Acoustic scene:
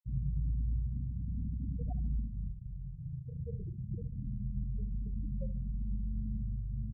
bus